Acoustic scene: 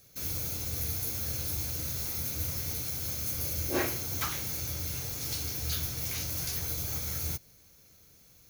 restroom